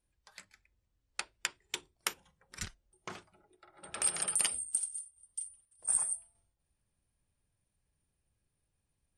You unlock a chain and pull it off something - a sound effect for an online game I and my nine-year-old brother made:
chain, chains, clatter, clink, jingle, jingling, key, keychain, links, lock-pick, loose, metal, release, tinkle, unchain, unlock